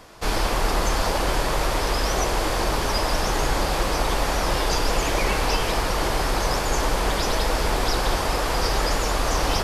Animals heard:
Cabanis's Wren